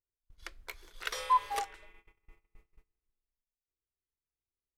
Cuckoo Clock, Single, A
Raw audio of an antique cuckoo clock chirping at the half-hour. The recorder was held about 15cm away from the clock.
An example of how you might credit is by putting this in the description/credits:
The sound was recorded using a "H1 Zoom recorder" on 22nd July 2017.
clock, cuckoo, strike, time